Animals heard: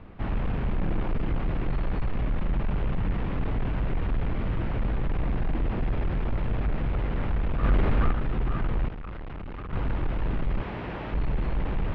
American Crow, Black-throated Green Warbler, Dark-eyed Junco